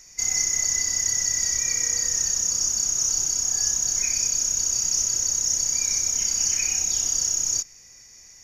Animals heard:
Black-faced Antthrush, Buff-breasted Wren, Gray-fronted Dove, Ruddy Pigeon, Rufous-fronted Antthrush, Spot-winged Antshrike